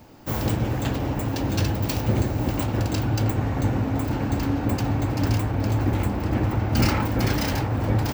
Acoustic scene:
bus